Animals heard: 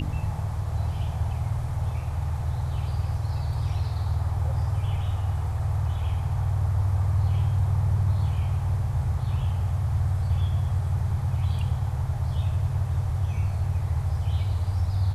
Common Yellowthroat, Red-eyed Vireo